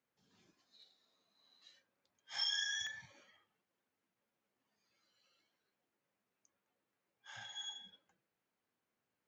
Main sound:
sigh